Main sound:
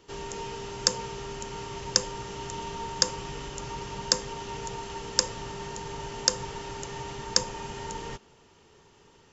valve